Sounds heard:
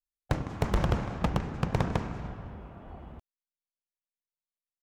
fireworks, explosion